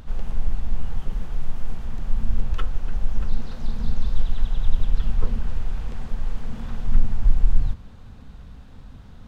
Recorded with Sony PCM-D50 in June 2014 on the cableway in the Carpathians, Ukraine.
birds, nature, ropeway, summer, PCM-D50, water, field-recording, sony